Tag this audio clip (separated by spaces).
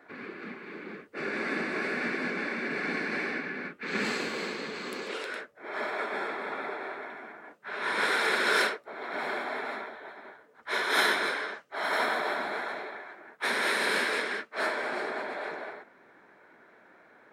Breath Breathing Female